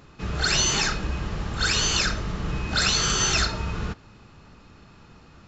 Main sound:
slide rail